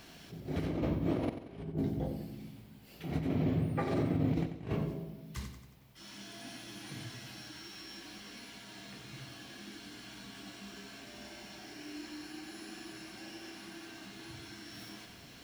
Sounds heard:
vacuum cleaner, wardrobe drawer open close